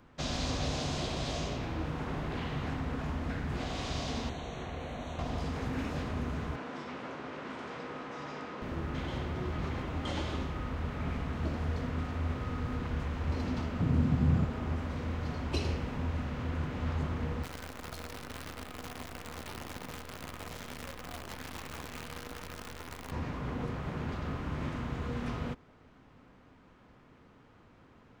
Construction Site sound - Take 2
ambience, ambient, atmo, atmos, atmospheric, background-sound, construction, loud, noise, rumble, site, soundscape, white-noise